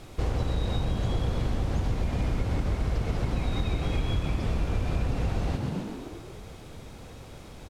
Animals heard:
Black-capped Chickadee